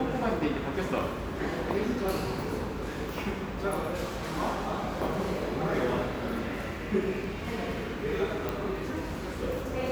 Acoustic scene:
crowded indoor